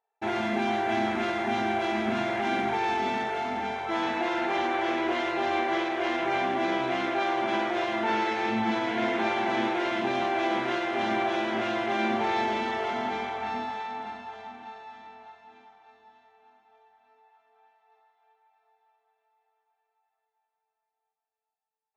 Short vignette meant to invoke a mixed sense of adventurous curiosity with a sinister undercurrent for apprehensive tension. May be used for short film or video game soundtracks as long as the artist, Komit, is credited for the bit of sound used. You don't have to ask me personally for permission to use it, as long a credit is given. Thank you